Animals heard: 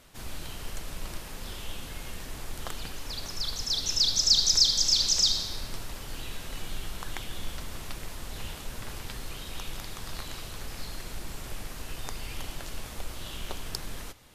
Ovenbird, Red-eyed Vireo